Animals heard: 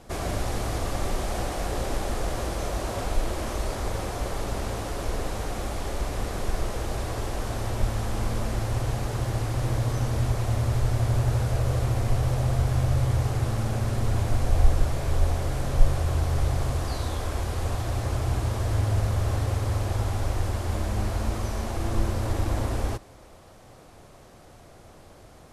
Red-winged Blackbird, unidentified bird